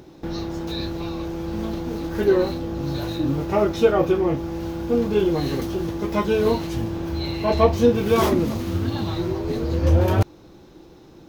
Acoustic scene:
bus